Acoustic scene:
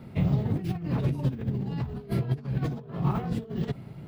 crowded indoor